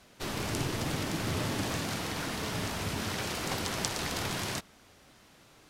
thunderstorm and rain
Cologne, Germany, June 1997, Dat.
ambient, nature, water